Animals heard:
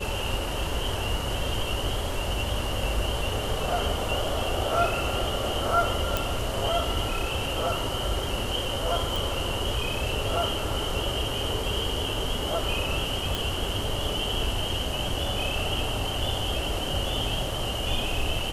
Canada Goose